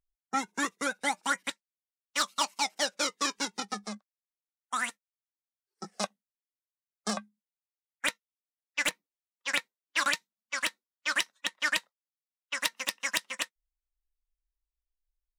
Groan Toy - Short
I recorded my favorite odd groan toy. These are the short slides, some parts have the slap of the whistle hitting the end of the tube. Recorded with my Sennheiser 416 on a Tascam DR-680.
416, dr-680, fast, field, groan, recording, sennheiser, short, slap, slide, tascam, toy